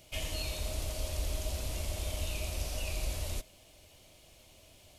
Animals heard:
Veery